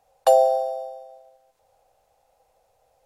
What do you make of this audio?
Crrect answer2
arcade, button, game, games, gaming, video, video-game